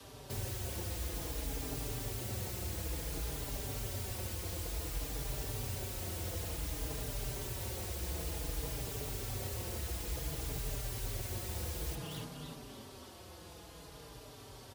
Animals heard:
Black-and-white Warbler, Chestnut-sided Warbler, Red-eyed Vireo, Winter Wren